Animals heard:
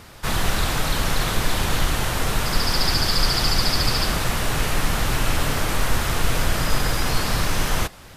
Black-throated Green Warbler, Dark-eyed Junco, Ovenbird